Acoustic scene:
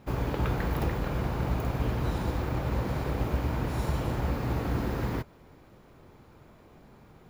subway station